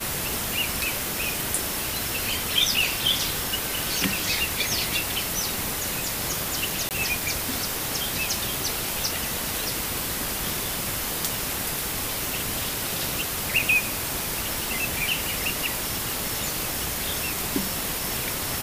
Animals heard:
Common Bulbul